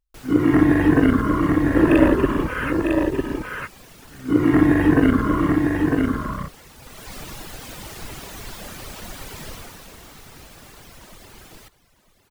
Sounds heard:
wild animals, animal